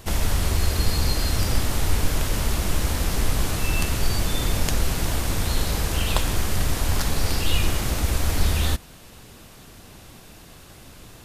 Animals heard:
Hermit Thrush, Red-eyed Vireo, Yellow-rumped Warbler